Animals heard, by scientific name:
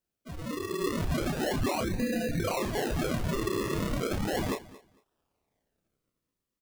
Cyclochila australasiae